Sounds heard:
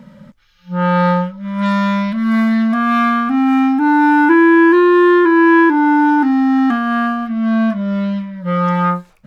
wind instrument and woodwind instrument, musical instrument, music